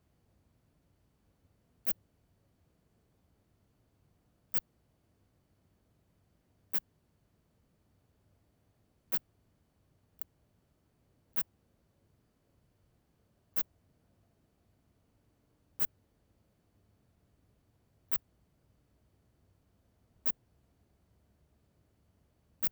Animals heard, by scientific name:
Phaneroptera falcata